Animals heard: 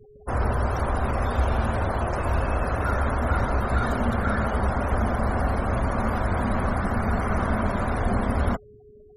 American Crow